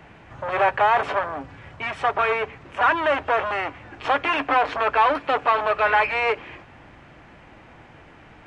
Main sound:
speech